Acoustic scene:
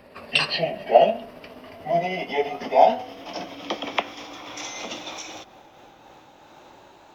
elevator